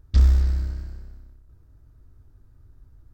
00 Eqx Beezlfs C1
Mapped multisampled patch created with synthesizer Equinox.